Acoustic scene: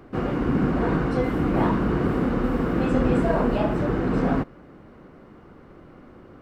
subway